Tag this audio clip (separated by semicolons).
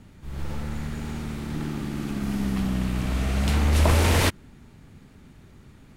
car; water; field-recording